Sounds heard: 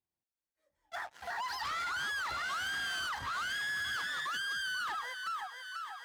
screaming, human voice